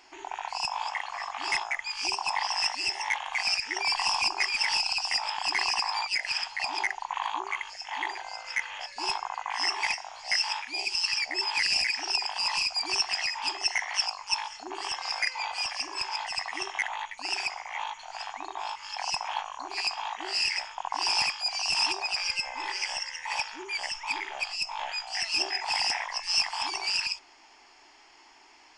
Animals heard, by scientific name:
Dendropsophus minutus, Leptodactylus labyrinthicus, Phyllomedusa sauvagii, Physalaemus albonotatus, Pithecopus azureus, Scinax fuscovarius